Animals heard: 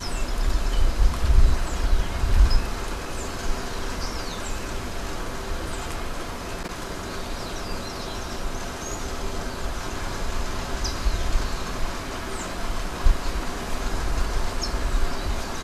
Rufous-collared Sparrow